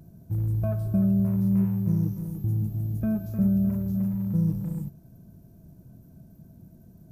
a sequenced loop of a Korg Poly800 recorded to reel-to-reel tape and then sampled and looped with a k2000